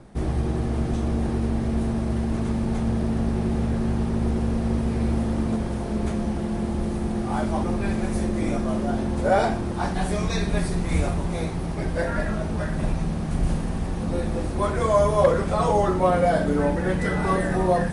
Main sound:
bus